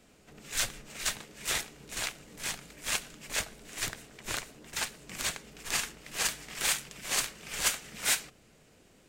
Grass Footsteps
Recorded myself shaking a bag of pretzels with the salt still in.
Foliage, Footsteps, Grass